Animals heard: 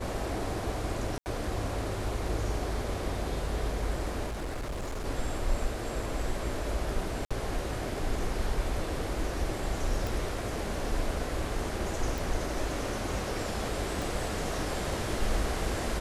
Black-capped Chickadee, unidentified bird